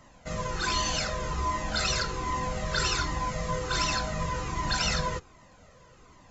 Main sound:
slide rail